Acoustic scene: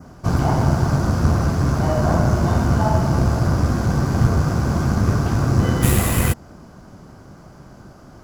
subway